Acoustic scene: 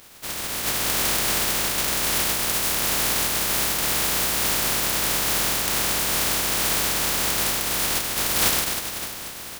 bus